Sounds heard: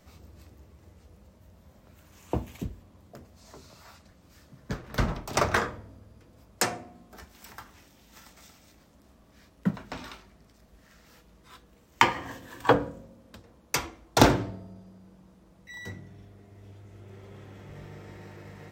cutlery dishes, microwave